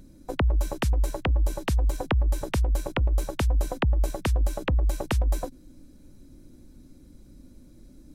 Trance beat with deep bassline
This is a short loop with a deep bassline and a good psy trance kick.
bass, bassline, beat, club, dance, deep, drum, electro, electronic, hard, house, kick, loop, progressive, psy, rave, techno, trance